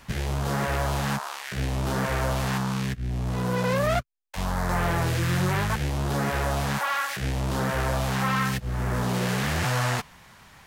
Bass an Synth
a bass and synth lead. made with reason samplers.
bass, fx, synth